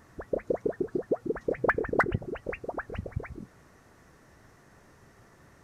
plastic wobble
I recorded this straight onto my Mac microphone. Its a round piece of plastic that i wobbled.
plastic, wobble